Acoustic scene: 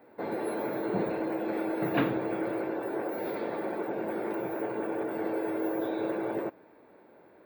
bus